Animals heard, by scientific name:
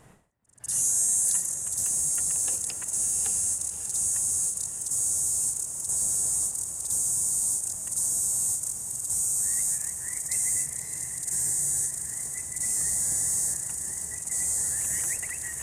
Atrapsalta corticina